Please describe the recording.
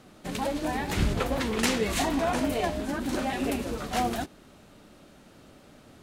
village crowd active corner voices preparing fire to cook and banging pots and pans Putti, Uganda, Africa 2016
active, Africa, crowd, people, Uganda, village